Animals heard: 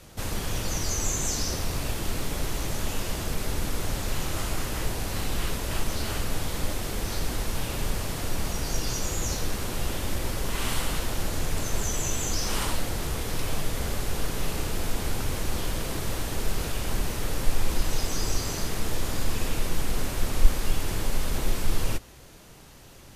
American Redstart